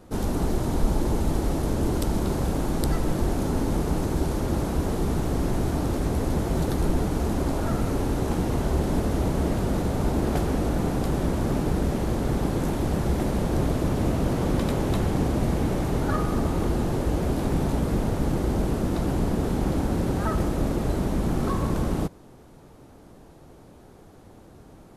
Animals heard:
Canada Goose